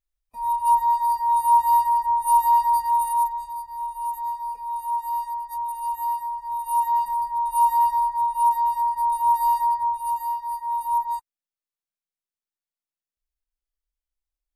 19 Tehoste lasinsoitto8
A clean sound of playing a wine glass
glass, resonance, ringing, wineglass